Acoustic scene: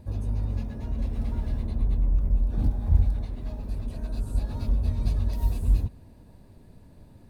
car